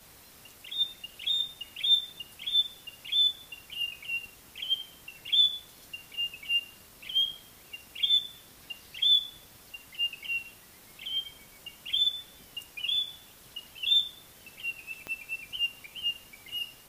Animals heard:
White-browed Robin-Chat